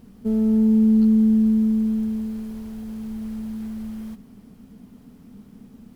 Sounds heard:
bowed string instrument, musical instrument, music